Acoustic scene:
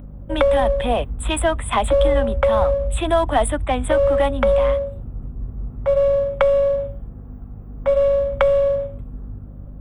car